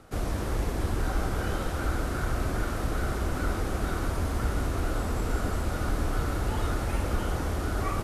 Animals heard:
American Crow